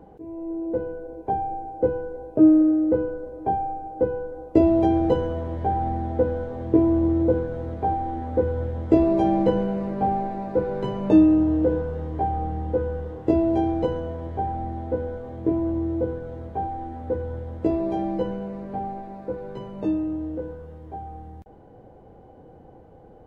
this loop is ideal for backgrounds music for video games or horror
loophorror, loops, loop